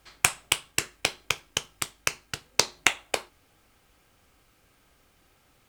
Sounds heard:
clapping, hands